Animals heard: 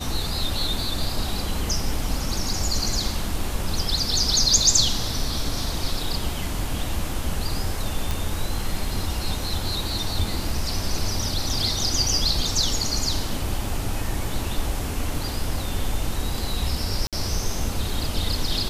Black-throated Blue Warbler, Chestnut-sided Warbler, Eastern Wood pewee, Mourning Warbler